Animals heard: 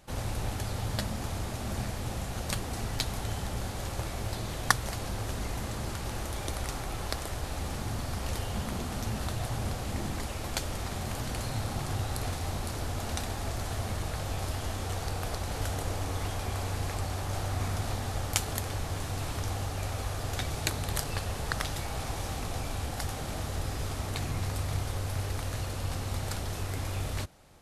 Eastern Wood-Pewee, unidentified bird